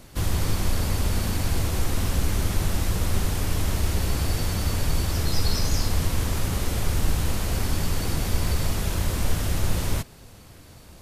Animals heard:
Dark-eyed Junco, Magnolia Warbler